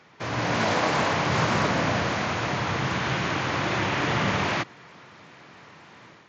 This is a traffic atmosphere from Sofia city with loud horn at the end.
city-traffic, city-recording, car-horn